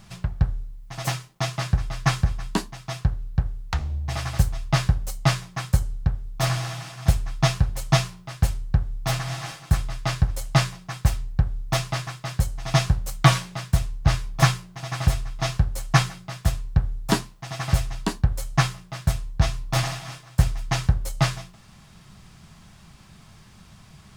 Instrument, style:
drum kit, rock